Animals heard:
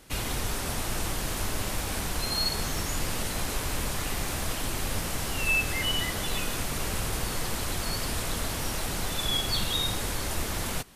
Hermit Thrush